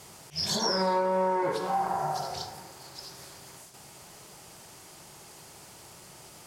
Single moo, some bird chirps in background. Matched Stereo Pair (Clippy XLR, by FEL Communications Ltd) into Sound Devices Mixpre-3
barn, cattle, cow, farm, moo, mooing